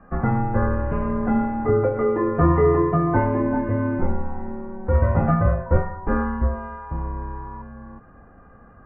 Music from "Sam Fox Moving Picture Music Volume 1" by J.S. Zamecnik (1913). Played on a Hamilton Vertical - Recorded with a Sony ECM-99 stereo microphone to SonyMD (MZ-N707)